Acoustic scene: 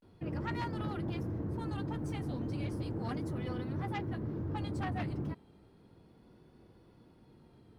car